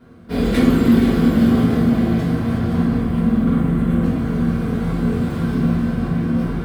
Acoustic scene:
street